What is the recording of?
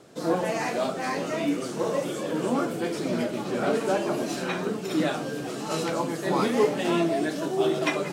Restaurant sounds. My iPhone left sitting on my table for 1:31 in a family restaurant in St. Petersburg Florida USA the evening of June 7, 2012. My egg plant was very good, thank you. LOL.
dining, dishes, eating, field-recording, people, people-talking, restaurant-sounds, silverware, voices